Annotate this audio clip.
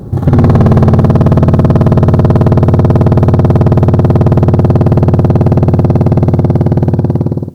Jackhammer work (outside)
Jackhammer work outside my window
drill, jack-hammer, hammer, room, noise, drilling, jackhammer, work, outside, road, construction, window, pneumatic